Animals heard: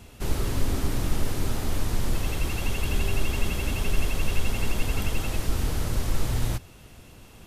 Red-breasted Nuthatch